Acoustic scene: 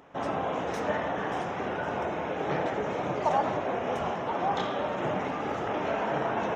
crowded indoor